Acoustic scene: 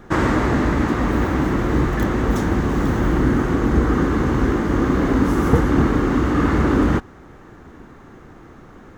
subway